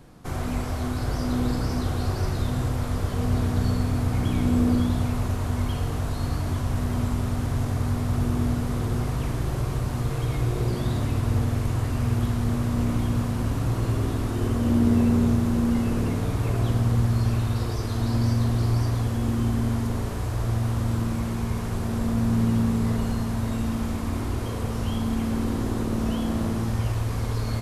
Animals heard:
Common Yellowthroat, Gray Catbird